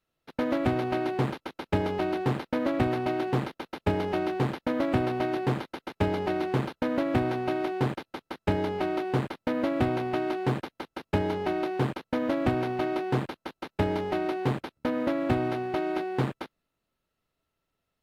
slow rock
The accompaniment section from a cheap kids keyboard - the description doesn't really match the sound.
The accompaniment plays at three tempos followed by percussion only version of the same.
lo-fi, cheesy, kitsch, fun, electronic, accompaniment, slow-rock, casiotone, auto-play